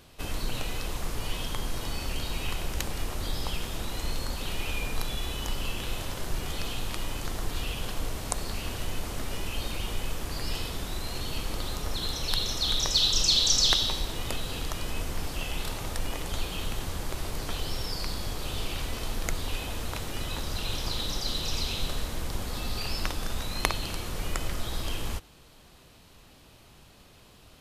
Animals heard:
Eastern Wood pewee, Hermit Thrush, Ovenbird, Red-breasted Nuthatch, Red-eyed Vireo